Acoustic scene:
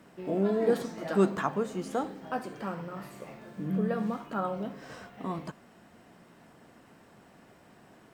crowded indoor